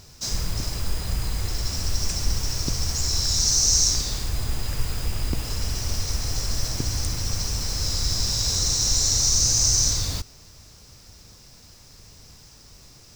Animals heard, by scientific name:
Magicicada tredecassini